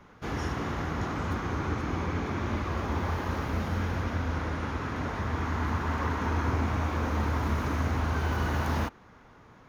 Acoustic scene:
street